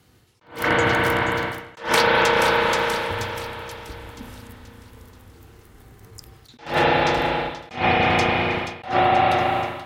Bucket Full of water on hard surface hit Close
Bucket, water, hit